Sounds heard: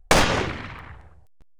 gunshot and gunfire, explosion